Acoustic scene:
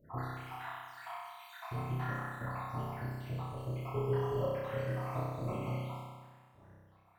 elevator